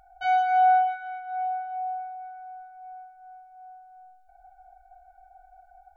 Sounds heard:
piano, keyboard (musical), musical instrument, music